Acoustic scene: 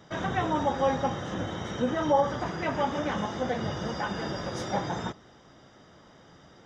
subway